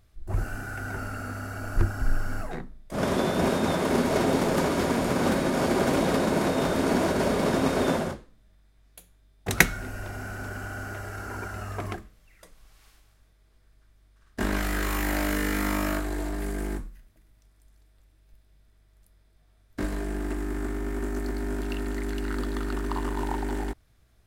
Espresso Machine (Automatic)
Recording of an espresso machine from my office. Unedited. Shot with a Zoom H1.
machine, brew, coffee, espresso, expresso, maker